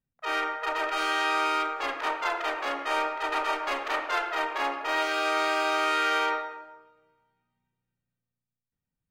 Trumpet Fanfare
A fanfare for a royal entrance in medieval times.
Created using this sound:
medieval, trumpet, announce, arrival, brass, fanfare, royal